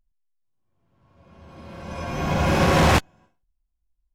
Made for scene transitions in mind. Sounds made in Kontakt and processed through Alchemy.
film, fx, horror